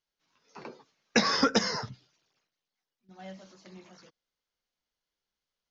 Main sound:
cough